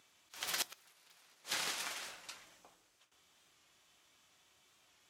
Umbrella shake1
Sound of ubrella shaking
noises, egoless, sounds, umbrella, vol, 0, natural